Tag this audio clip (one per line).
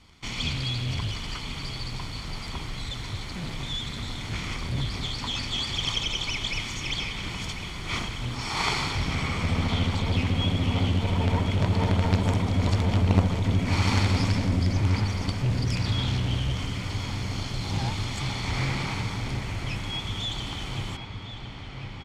Soundfx
Wild-Animals
Yle